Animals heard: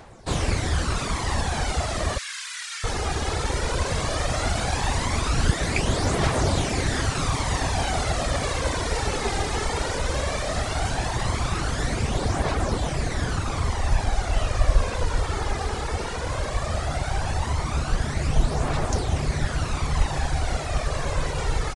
American Robin